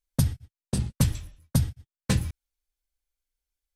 dnb 10 BREAK3 3
Simple Drum and Bass pattern template.
breaks, drum-and-bass, drums